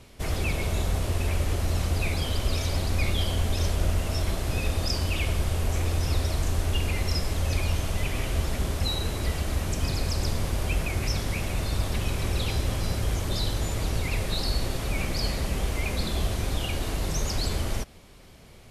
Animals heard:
Gray Catbird